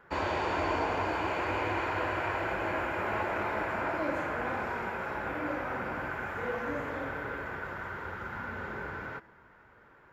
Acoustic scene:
subway station